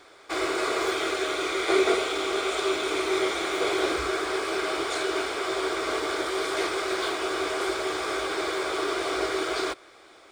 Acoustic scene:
subway